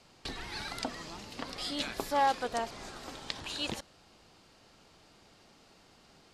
newjersey OC bwpizzaloop
Loopable snippets of boardwalk and various other Ocean City noises.
loop, ocean-city, field-recording